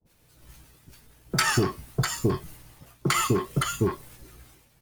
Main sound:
cough